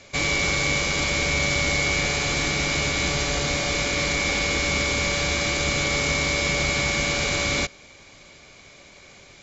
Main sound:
pump